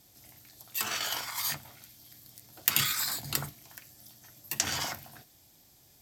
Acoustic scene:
kitchen